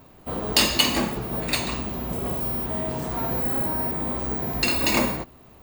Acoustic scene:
cafe